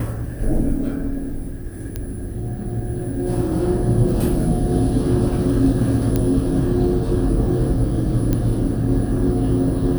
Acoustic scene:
elevator